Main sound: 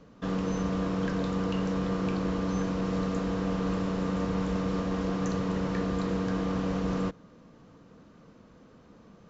pump